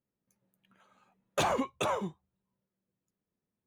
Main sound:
cough